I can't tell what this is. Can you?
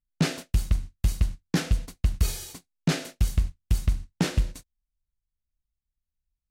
Drumloop with fx processing